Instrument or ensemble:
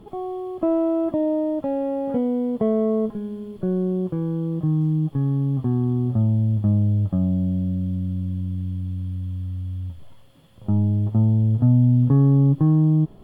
electric guitar